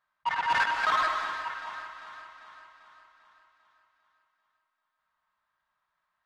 segmented tones similar to Morse code